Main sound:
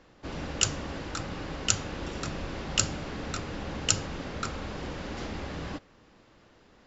valve